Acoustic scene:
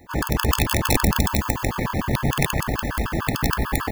street